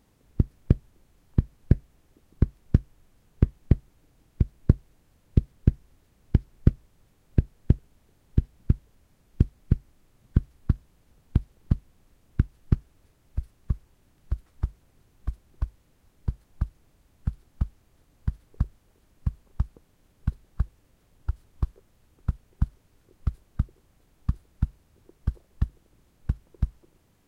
Hearbeat simulated by knocking against my sternum with my fist. First louder, then softer. Recorded indoors on a Zoom H1n.
beating, chest, heart, heartbeat